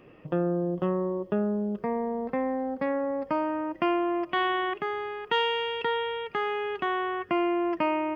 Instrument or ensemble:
electric guitar